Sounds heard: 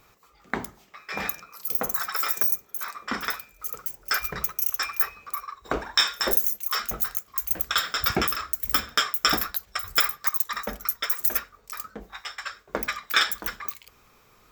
cutlery dishes, footsteps, keychain